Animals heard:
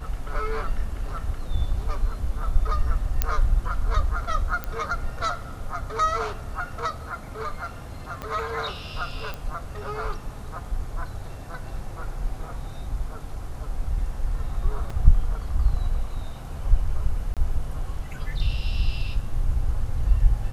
Blue Jay, Canada Goose, Red-winged Blackbird, Yellow-bellied Sapsucker